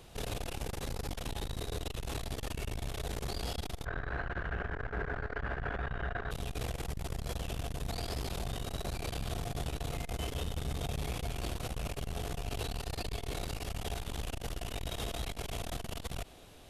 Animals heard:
Eastern Wood-Pewee, Red-eyed Vireo, Wood Thrush